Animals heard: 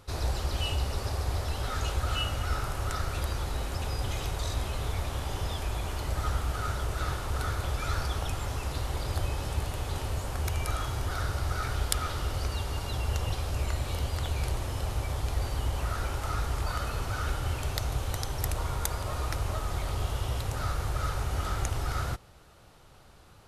American Crow, Canada Goose, Common Grackle, Gray Catbird, Swamp Sparrow, Wood Thrush